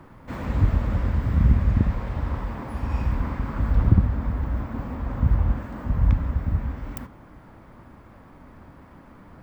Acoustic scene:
residential area